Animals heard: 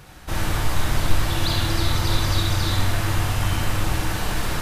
Ovenbird